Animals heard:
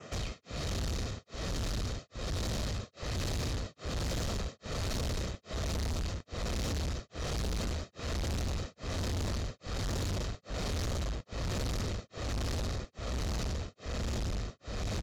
Baltimore Oriole